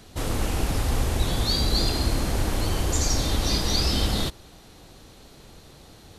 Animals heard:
American Goldfinch, Black-capped Chickadee, Eastern Wood-Pewee